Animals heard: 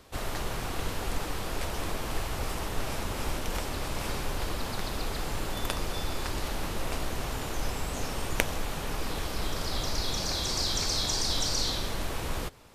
Blackburnian Warbler, Ovenbird, Song Sparrow